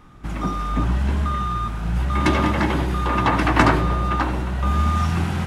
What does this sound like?
Volvo wheel loader
A wheel loader in action
at a construction site.
Zoom h4n Pro
Wave lab
ambience, background-sound, engine, excavator, field-recording, h4n, loader, motor, pro, volvo, wheel, wheeled-loader, wheel-loader, Zoom